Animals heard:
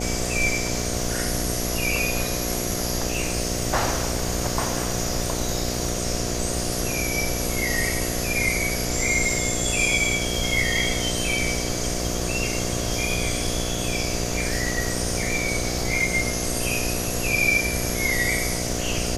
Amazonian Grosbeak, Amazonian Motmot, Hauxwell's Thrush, Royal Flycatcher, unidentified bird